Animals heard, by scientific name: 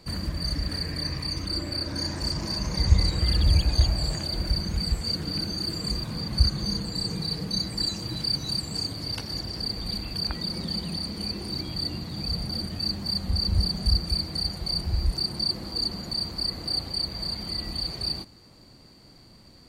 Gryllus campestris